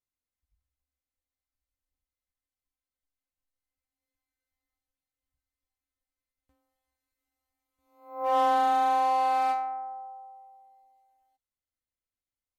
getting feedback from something, not sure what.